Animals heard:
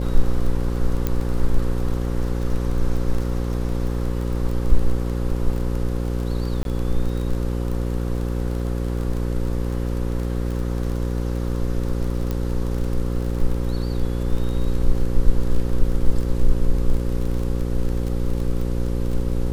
Eastern Wood pewee